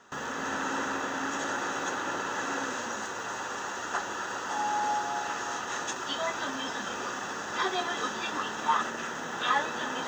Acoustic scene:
bus